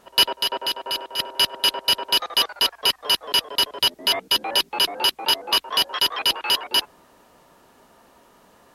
Freya a speak and math. Some hardware processing.
circuit-bent, glitch, speak-and-math